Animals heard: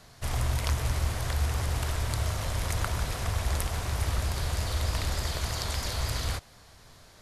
Ovenbird